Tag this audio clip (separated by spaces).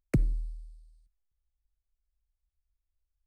TECHNO MORLEY BOSS EQ-10